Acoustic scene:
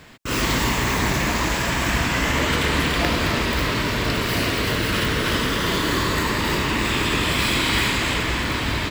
street